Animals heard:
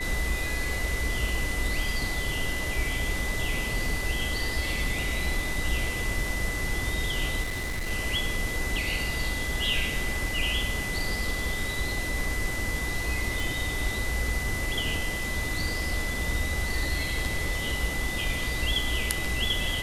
Eastern Wood-Pewee, Red-eyed Vireo, Scarlet Tanager, Wood Thrush, unidentified bird